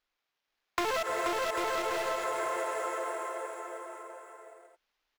A success sound made by FLStudio with a little reverb. Can be used for a computer sound when you do something right or ortherstuff like that.
computer, digital, future, machine, sfx, sounddesign, Success